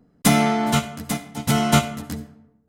Pure rhythmguitar acid-loop at 120 BPM